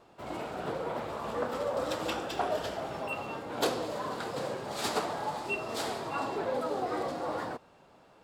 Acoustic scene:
crowded indoor